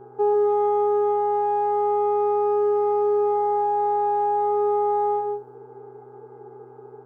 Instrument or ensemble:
trombone